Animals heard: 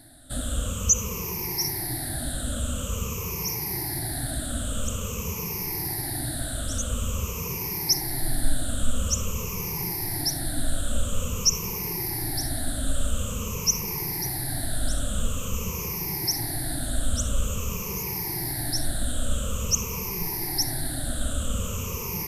White-crowned Sparrow